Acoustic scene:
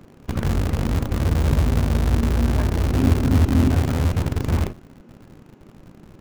bus